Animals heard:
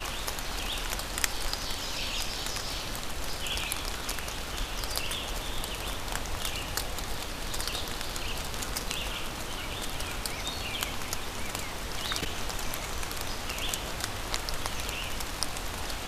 American Crow, Ovenbird, Red-eyed Vireo, Yellow-rumped Warbler